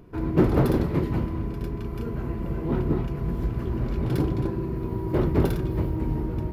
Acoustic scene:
subway